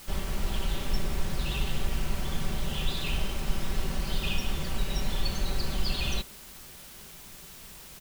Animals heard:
Red-eyed Vireo, Winter Wren